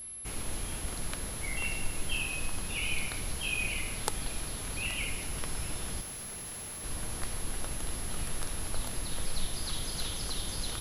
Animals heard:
American Robin, Black-throated Green Warbler, Ovenbird